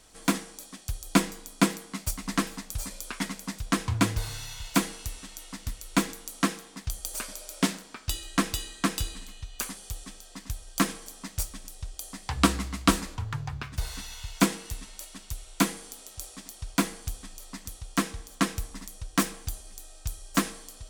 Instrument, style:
drum kit, funk